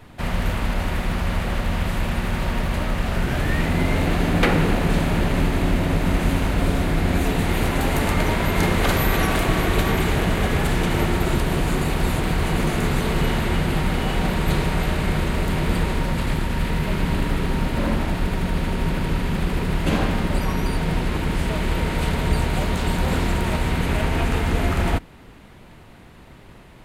AMB Paris Street Construction Dec 2014 4pm OKM Nagra
Noisy Construction Site in a little street in Paris 18th arr.
OKM Soundman binaural recording
Ambience, City, Construction, Machine, Noise, Paris, Street, Traffic, Truck, Trucks